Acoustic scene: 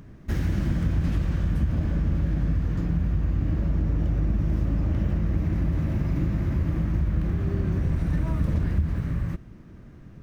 bus